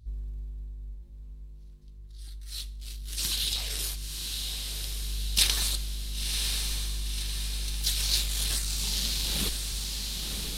old navy glory